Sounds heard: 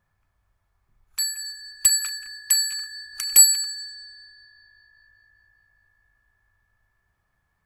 bell